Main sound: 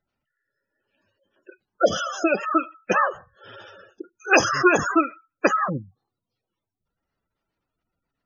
cough